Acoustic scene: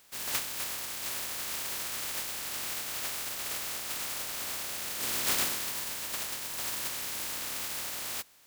kitchen